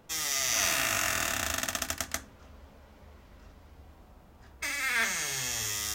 slow door hinges nm
2 alternate slow creaky door hinges. recorded from a kitchen pantry cupboard on a rode ntg3.
creak, creaky, creepy, door, eerie, haunted, hinge, horror, scary, sinister, spooky, suspense